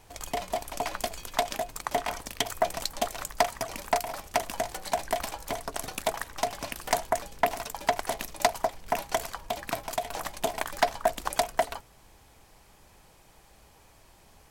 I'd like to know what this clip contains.
snow-melt on a shed roof, drips from gutter falling onto old rusting car parts.
recorded at kyrkö mosse, an old car graveyard in the forest, near ryd, sweden
drip, drips, field-recording, metal, rhythm, rhythmic, water